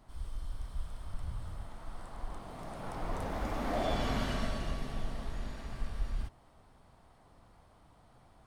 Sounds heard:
bus, motor vehicle (road), vehicle